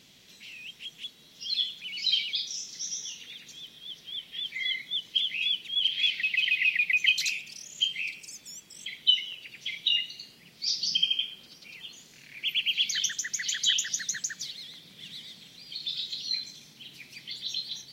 A mix of a number of different birds I recorded during a recent field recording session. I am also in the process of uploading lots of dawn chorus which I recorded in May
Bird-Song, Field-recording, Summers-day